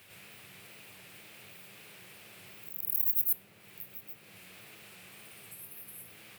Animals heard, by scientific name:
Callicrania ramburii